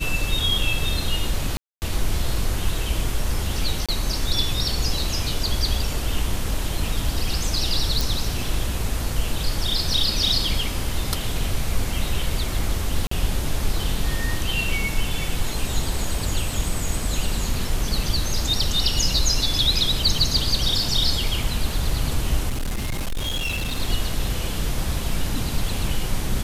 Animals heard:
American Goldfinch, Black-and-white Warbler, Chestnut-sided Warbler, Hermit Thrush, Indigo Bunting, Mourning Warbler, Red-eyed Vireo